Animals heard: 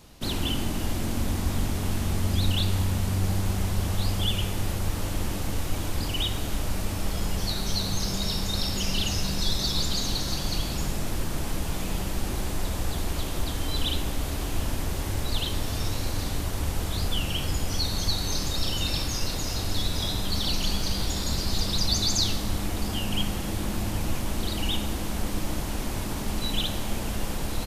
Chestnut-sided Warbler, Eastern Wood pewee, Indigo Bunting, Ovenbird, Red-eyed Vireo